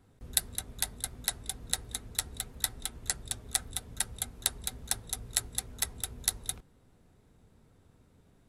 the sound of a ticking timer
timer, suspense, ticking